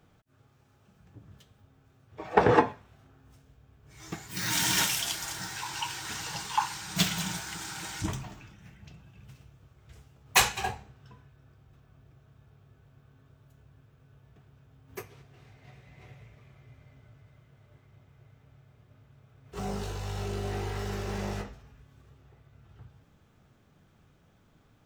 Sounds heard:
coffee machine, cutlery dishes, running water